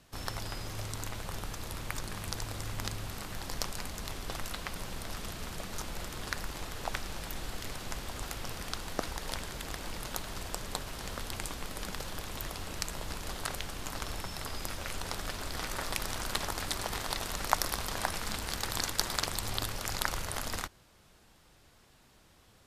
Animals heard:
Black-throated Green Warbler